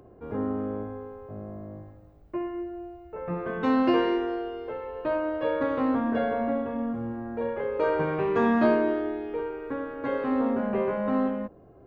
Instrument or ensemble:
solo piano